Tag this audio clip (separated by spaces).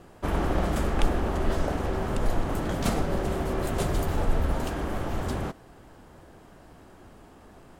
out station train walking